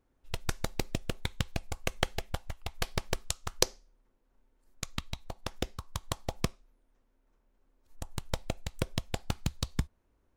excited fast clapping
fast excited clapping